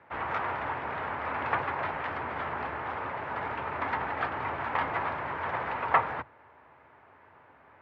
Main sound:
rain